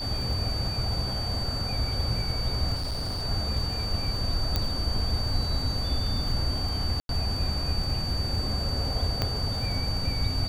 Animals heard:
Black-capped Chickadee, unidentified bird